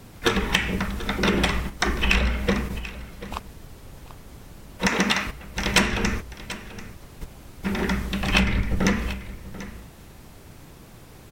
This sound is recorded by Philips GoGear Raga player.
There is unlocking door by middle big key.